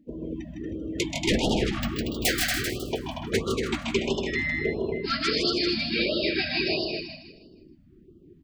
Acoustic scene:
kitchen